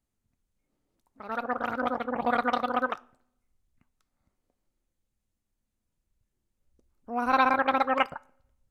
Gargling with water. Sound Recorded using a Zoom H2. Audacity software used by normalize and introduce fade-in/fade-out in the sound.